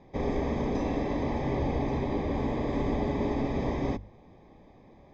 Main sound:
fan